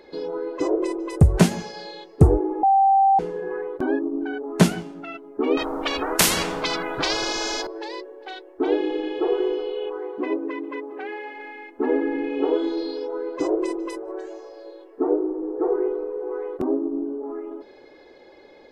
Beach drive
A layed back casual soundtrack